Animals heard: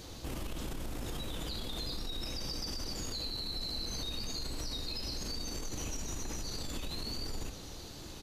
Black-capped Chickadee, Eastern Wood pewee, Red-eyed Vireo, Winter Wren